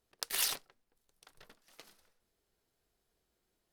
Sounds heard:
tearing